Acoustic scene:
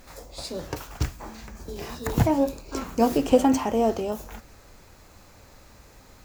crowded indoor